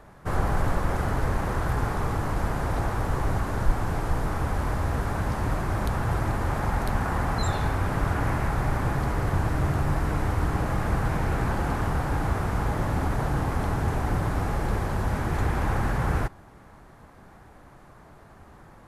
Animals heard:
Northern Flicker